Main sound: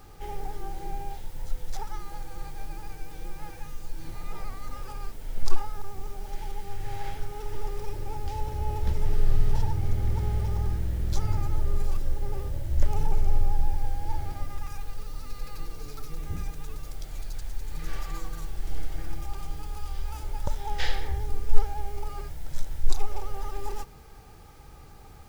mosquito